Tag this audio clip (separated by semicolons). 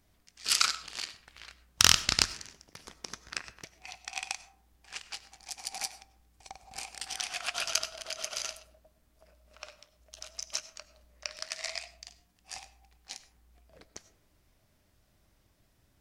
bottle; noises; pill